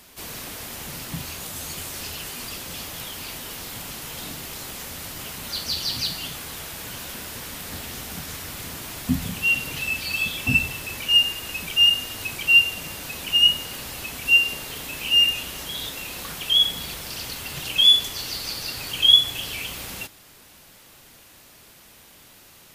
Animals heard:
African Pied Wagtail, White-browed Robin-Chat